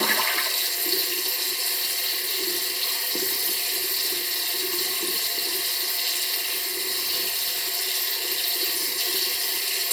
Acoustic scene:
restroom